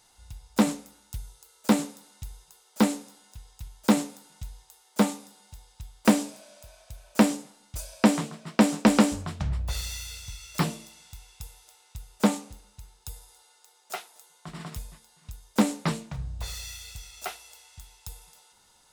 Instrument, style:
drum kit, blues